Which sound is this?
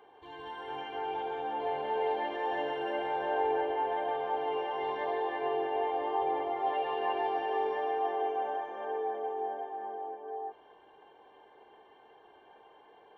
A luscious pad/atmosphere perfect for use in soundtrack/scoring, chillwave, liquid funk, dnb, house/progressive, breakbeats, trance, rnb, indie, synthpop, electro, ambient, IDM, downtempo etc.
130, progressive, expansive, evolving, soundscape, 130-bpm, liquid, house, morphing, reverb, dreamy, luscious, long, wide, effects, pad, atmosphere, melodic, ambience